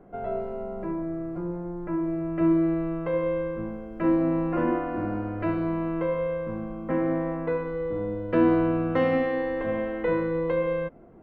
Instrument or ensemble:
solo piano